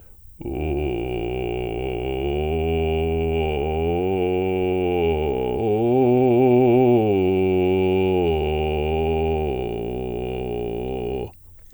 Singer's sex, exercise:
male, arpeggios